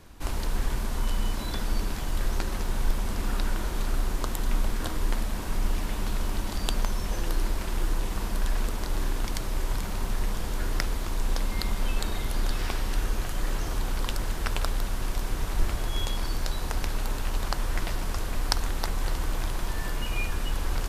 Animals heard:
Hermit Thrush, Northern Parula, Ovenbird